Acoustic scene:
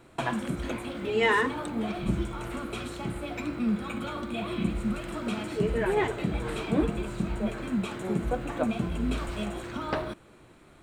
restaurant